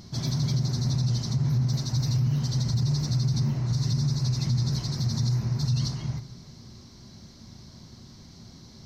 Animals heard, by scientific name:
Gymnotympana varicolor